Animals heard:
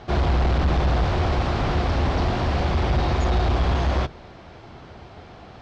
Song Sparrow